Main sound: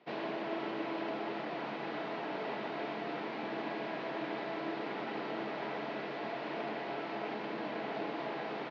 fan